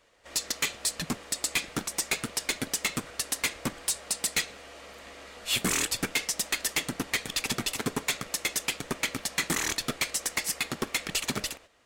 generic beatbox 2
2, beatbox, dare-19, generic